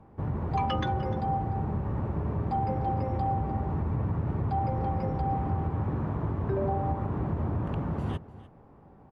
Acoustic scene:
car